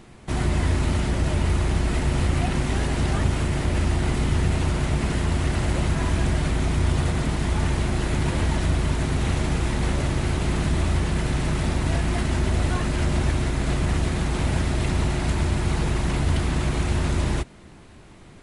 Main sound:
ship or boat